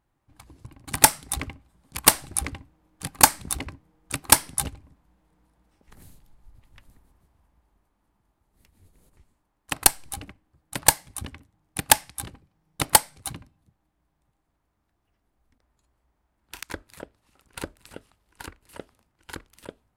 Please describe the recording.
a) stapler and b) puncher recorded at my small office with a Tascam DR-40.